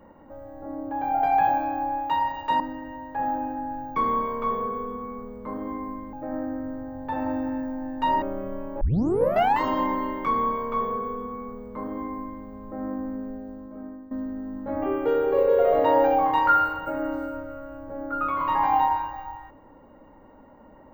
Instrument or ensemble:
solo piano